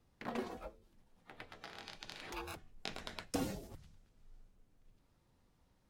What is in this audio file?
Processed Balloon Sequence
Stroking a Balloon in various ways, processed.
alien, noise, random